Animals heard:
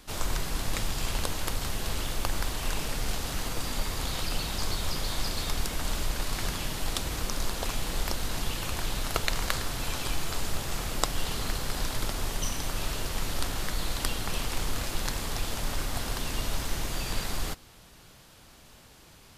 Black-throated Green Warbler, Ovenbird, Red-eyed Vireo, Rose-breasted Grosbeak